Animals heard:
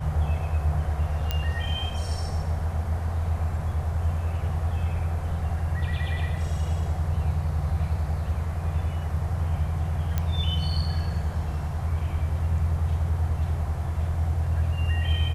American Robin, Wood Thrush